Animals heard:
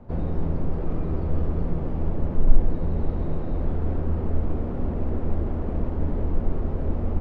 American Crow, Winter Wren